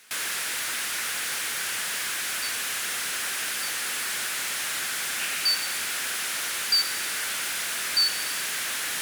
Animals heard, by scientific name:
Barbitistes serricauda